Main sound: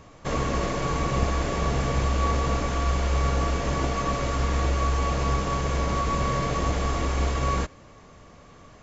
fan